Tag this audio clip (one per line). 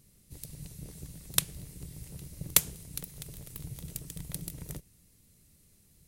fire
crack
fireplace